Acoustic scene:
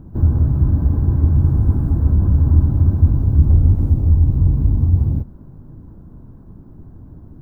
car